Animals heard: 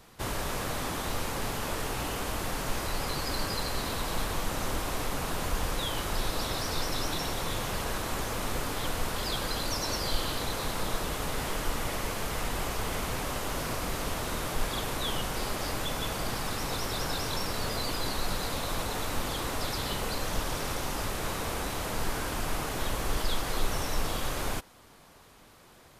Green-tailed Towhee, Yellow-rumped Warbler